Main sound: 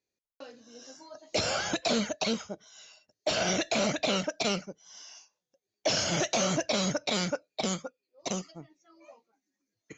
cough